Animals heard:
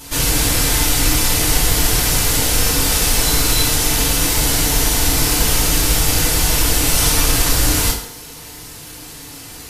Black-throated Green Warbler